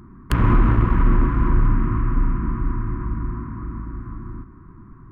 I really don't know what this is. :) Transformed an old recording in Audacity.